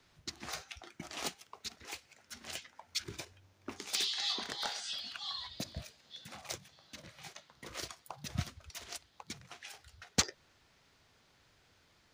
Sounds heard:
footsteps